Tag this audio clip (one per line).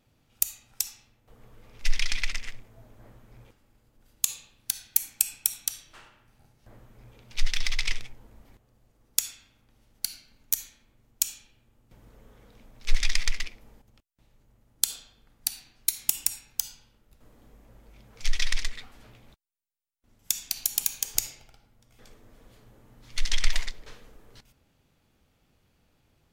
ghibli
apricot
japanese
spirit
nuts
youkai
kodama
kami